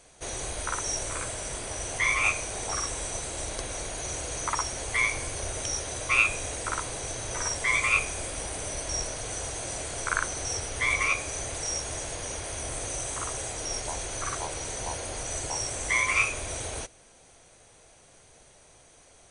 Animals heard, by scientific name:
Boana albomarginata, Phyllomedusa distincta